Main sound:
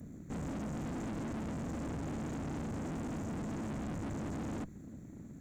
fan